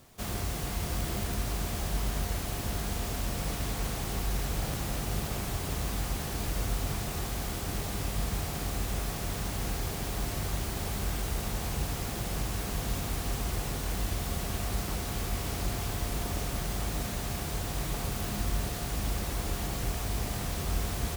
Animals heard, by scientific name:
Poecilimon paros